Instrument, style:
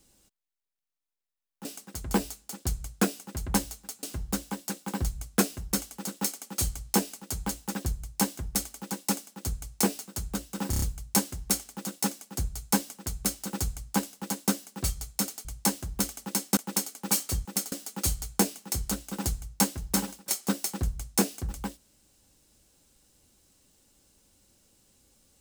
drum kit, dance